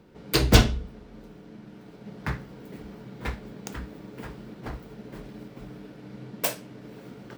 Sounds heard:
door open close, footsteps, light switch